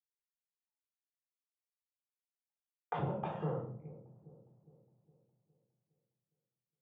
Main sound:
cough